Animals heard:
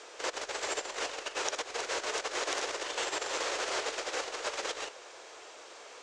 Hermit Thrush, Red-eyed Vireo